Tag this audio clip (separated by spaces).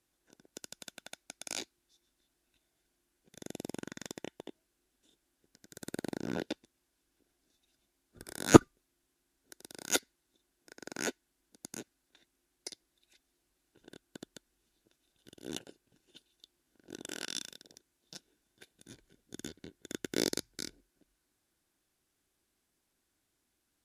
shaking screwbox